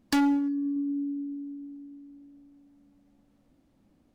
A single note from a thumb piano with a large wooden resonator.